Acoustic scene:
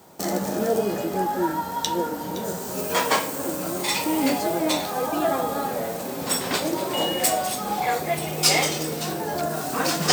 restaurant